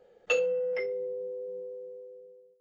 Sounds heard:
doorbell, door, domestic sounds and home sounds, alarm